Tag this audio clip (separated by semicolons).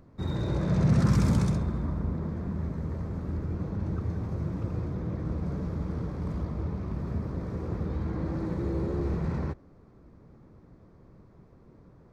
City; Field-Recording; Finland; Finnish-Broadcasting-Company; Katu; Kaupunki; Soundfx; Street; Suomi; Tehosteet; Traffic; Yle; Yleisradio